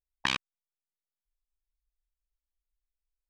Synth Bass 025
A collection of Samples, sampled from the Nord Lead.
bass, lead, nord, synth